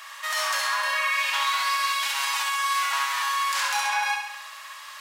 Has a kind of gentle urgency about it.
I call it a "music short" (just under a minute) not sure if there is a better way to tag, probably suitable for game sound . but do whatever you like with it!
gaming, loop, music, short, synth, synthesiser